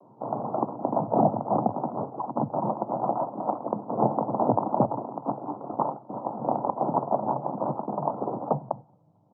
Sounds For Earthquakes - Textile
I'm shaking some textile bags. Recorded with Edirol R-1 & Sennheiser ME66.
rattling, suspense, textile, collapsing, shaked, waggle, moving, shake, shaking, rumble, earth, falling, quake, rumbling, stirred, motion, shudder, rattle, paper, earthquake, collapse, noise, movement, stutter